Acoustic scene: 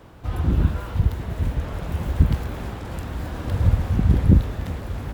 residential area